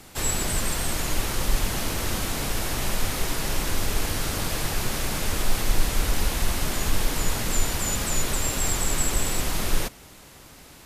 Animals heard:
Golden-crowned Kinglet